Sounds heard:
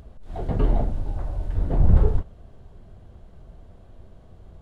subway and metro and underground, rail transport, vehicle